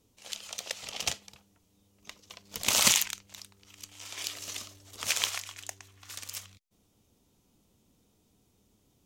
paper crumble
paper being crumbled
OWI, crumble, paper